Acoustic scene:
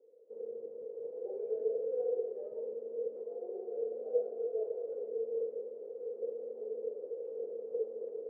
subway station